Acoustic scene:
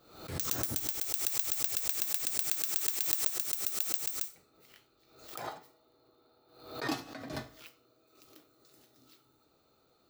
kitchen